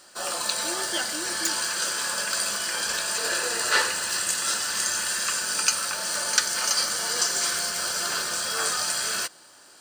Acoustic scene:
restaurant